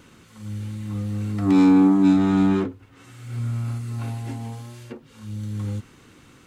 Chair creaking on the floor
I move my chair and it creacks. Recorded with Oktava MK-419.
chair, room-recording, movement